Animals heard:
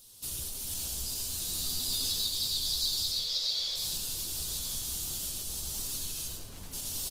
Eastern Wood pewee, Ovenbird